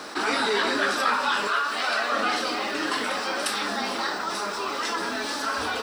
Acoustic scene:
restaurant